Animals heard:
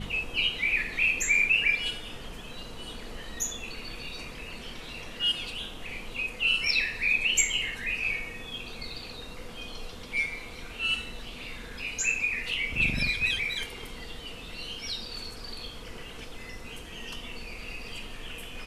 Apapane, Iiwi, Red-billed Leiothrix